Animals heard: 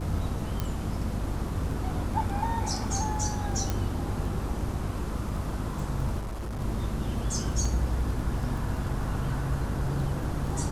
Rufous-capped Warbler